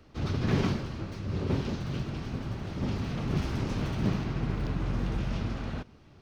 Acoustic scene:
bus